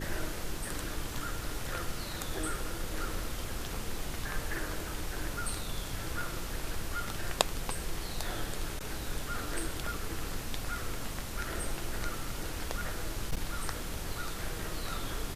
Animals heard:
American Crow, Red-winged Blackbird